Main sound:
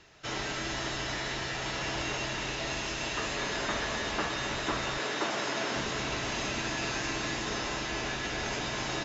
fan